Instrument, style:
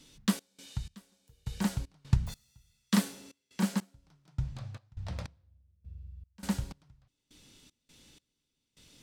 drum kit, rock